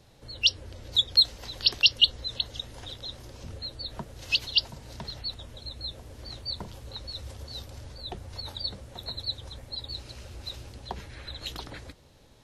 Chicks Peep
Bantam chicks chirping, recorded using an Olympus VN-6200PC digital voice recorder. This is an unedited file.